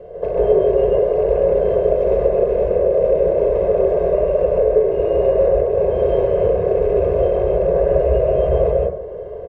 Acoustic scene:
subway station